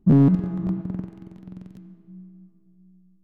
Half-gated glitchy saw wave with long, deep reverb. Maybe an alien horn.
alien, filter, glitch, resonance, saw, sci-fi